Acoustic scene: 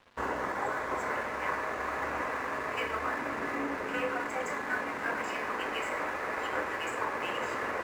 subway